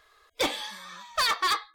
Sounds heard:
laughter, human voice